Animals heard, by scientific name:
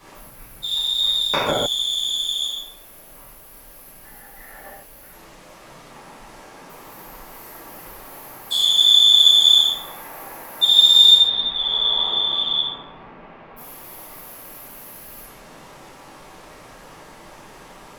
Eugryllodes escalerae